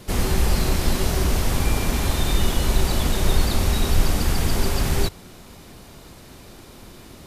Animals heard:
Black-throated Blue Warbler, Hermit Thrush, Winter Wren